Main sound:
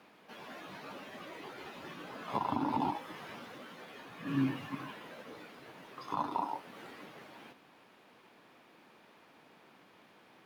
sniff